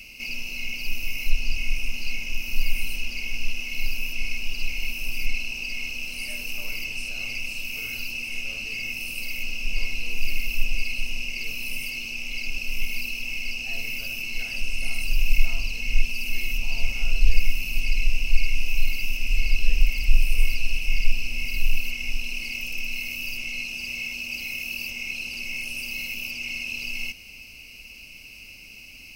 This is a recording of the great outdoors. Some critters sang a song for me after a performance at an outdoor theater in Wisconsin.